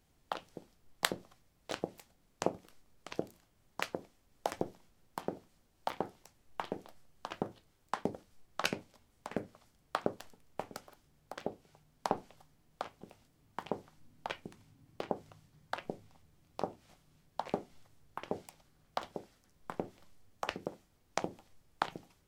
concrete 09a highheels walk
Walking on concrete: high heels. Recorded with a ZOOM H2 in a basement of a house, normalized with Audacity.